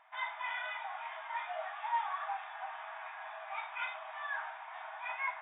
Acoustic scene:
park